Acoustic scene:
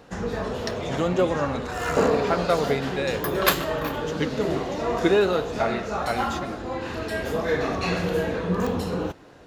restaurant